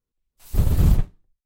Homemade flame gun